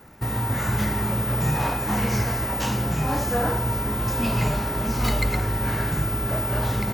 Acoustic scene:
cafe